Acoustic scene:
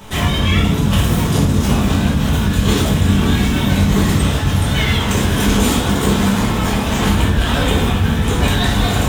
park